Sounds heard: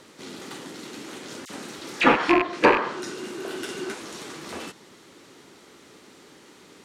cough, respiratory sounds